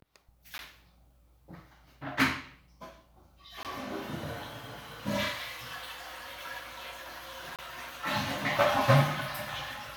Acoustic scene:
restroom